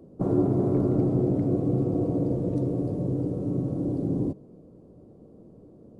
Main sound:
piano